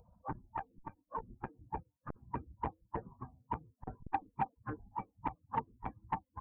lacky box3
Recorded from a little 'lacky box' I made from a cardboard box and a few elastic bands.
string, riff, home-made, elastic